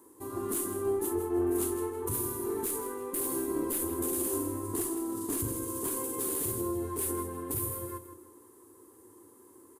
August 10th 2014, Santa Marta de Portuzelo (Meadela), Portugal